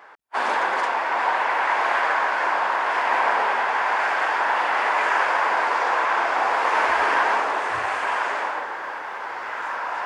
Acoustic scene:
street